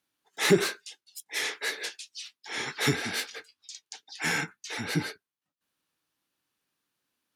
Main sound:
laughter